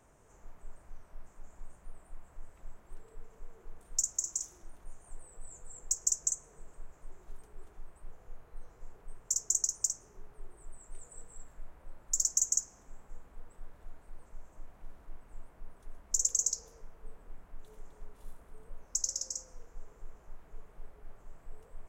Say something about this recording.
Robin alarm call
Alarm call of an Erithacus rubecula. Recorded in August in Scotland using the BP4025 microphone, a Shure FP24 preamp and a Korg MR2...and that Robin wasn´t far away from the microphone.
alarm, birdsong, field-recording, Robin, scotland